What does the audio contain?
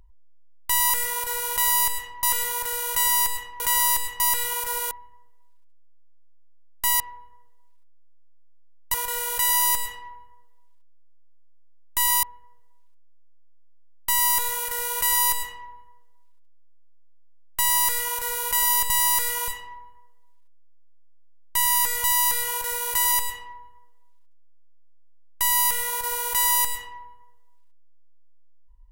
Heart Monitor Beep Loop
Heart Rate Monitor Beep Loop. I created this 10-minute sound based on a hospital Heart Rate Monitor machine, for people who find this sound relaxing. In my studio, using a KORG X-50 Synthesiser I have matched the frequency of the tones and the timing and texture of the sound as closely as I could to a real heart rate monitor machine. Use headphones and immerse into a tranquil state of consciousness as your brain entrains with this sound. Helps to lower heart rate and blood pressure, promotes a relaxed state.
Beat, Calming, Relaxing